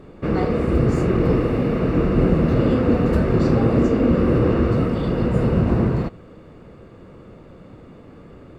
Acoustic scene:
subway